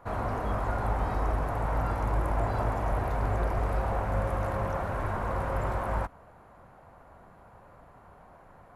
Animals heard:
Canada Goose, Song Sparrow